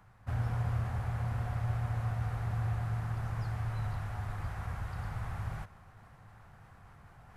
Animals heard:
Gray Catbird